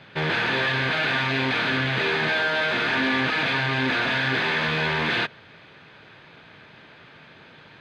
i made this with garage band 2 and i think it's cool rock music hope you in yoy.p.s. more coming soon